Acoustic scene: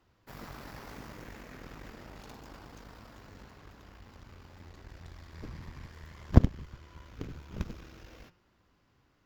street